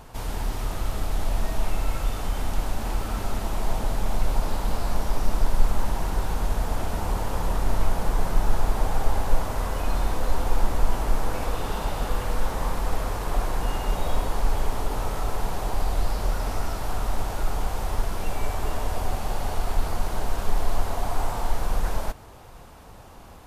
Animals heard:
Common Loon, Hermit Thrush, Northern Parula, Red-winged Blackbird